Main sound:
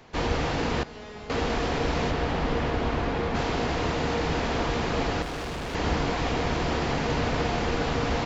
fan